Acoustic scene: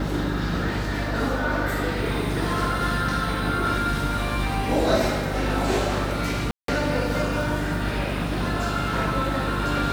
cafe